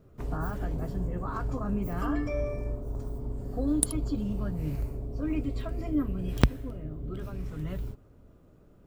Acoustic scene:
car